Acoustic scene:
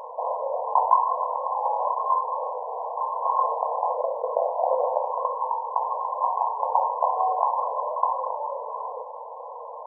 restroom